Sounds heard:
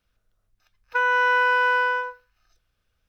wind instrument and woodwind instrument, musical instrument, music